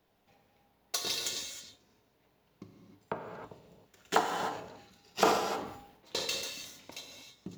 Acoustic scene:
kitchen